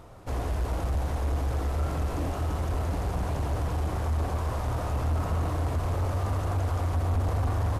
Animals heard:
Canada Goose